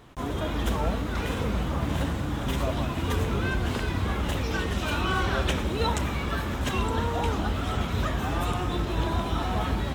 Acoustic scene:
park